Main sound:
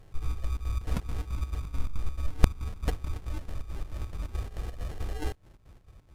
mosquito